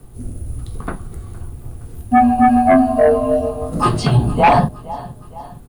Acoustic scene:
elevator